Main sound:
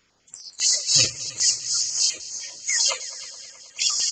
sniff